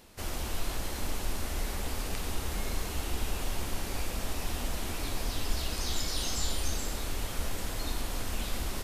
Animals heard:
Blackburnian Warbler, Ovenbird